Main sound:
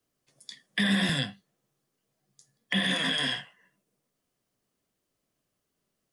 throat clearing